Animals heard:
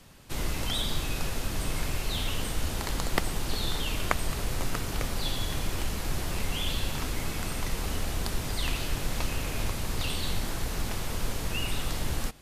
American Robin, Blue-headed Vireo